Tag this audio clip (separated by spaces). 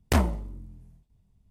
drum drums hit kit mini percussion tom